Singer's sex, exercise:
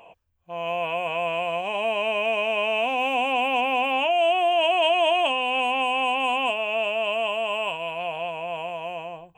male, arpeggios